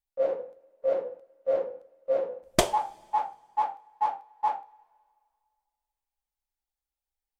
STECZYCKI Ronan 2016 2017 human breath
I generated a default track and took a single note from it. I then erased the rest, and repeated what was left ten times. I put an equal lenght of silence between each of them, and amplified the first four notes. I recorded myself claping my hand and inserted it after the fourth one, and then amplified and accelerate the tempo of the six notes that where left. I tried to make it sounds like a man’s breathing before and during an effort.
Typologie : V’’
Masse: groupe tonique
Timbre harmonique: sec
Grain: résonance et itération
Allure: vibrante
Dynamique: abrupte
Profil mélodique: serpentine
breath, human